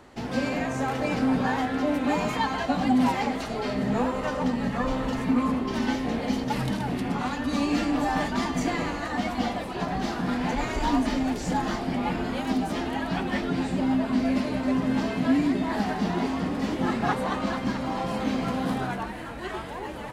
marcha de las putas y maracas 01 - amy winehouse
Amy winehouse se escucha en la espera, fuera de la estación del metro Santa Lucía, y llega gente en un fondo de tránsito.